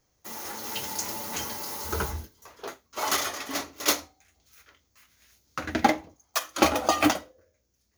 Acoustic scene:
kitchen